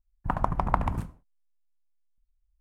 004 - Dog Shaking
Shake, Shaking, Field-Recording, Foley, Dog